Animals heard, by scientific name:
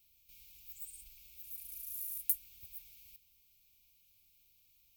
Acrometopa macropoda